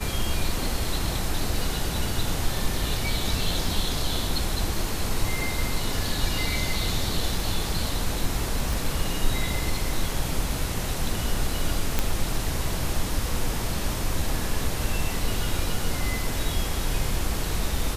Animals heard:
Blue Jay, Hermit Thrush, Ovenbird, Red Crossbill, Winter Wren